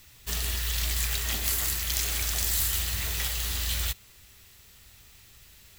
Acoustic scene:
restroom